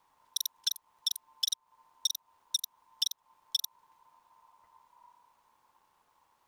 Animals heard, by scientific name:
Gryllus bimaculatus